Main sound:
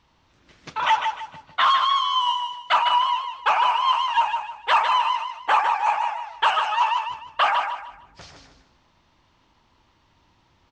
dog bark